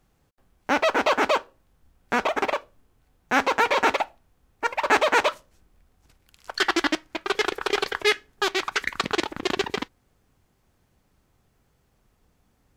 Swiping Glass
Touchscreen device + paper towel + rubbing alcohol = music. Recorded with a Zoom H2.